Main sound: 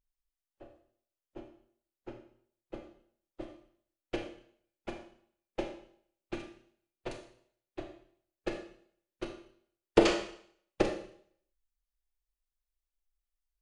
footsteps